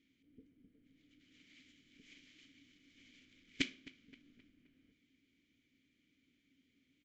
9. Bag seperating
Separating two plastic bags
bag, crackle, plastic, tearing, wrap